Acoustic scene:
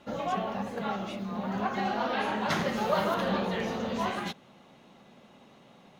crowded indoor